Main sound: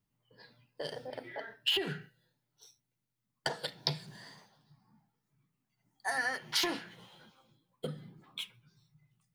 sneeze